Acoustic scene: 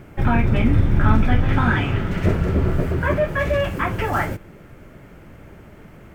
bus